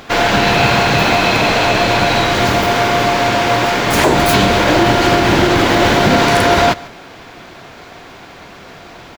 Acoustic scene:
subway